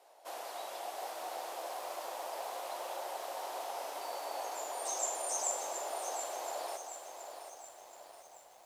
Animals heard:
Black-throated Green Warbler, Blackburnian Warbler, Ovenbird, Red-eyed Vireo